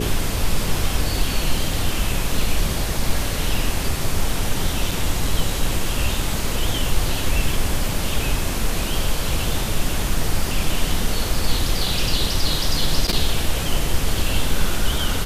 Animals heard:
American Crow, Black-throated Green Warbler, Ovenbird, Red-eyed Vireo